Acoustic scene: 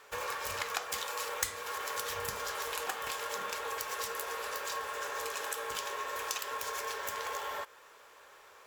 restroom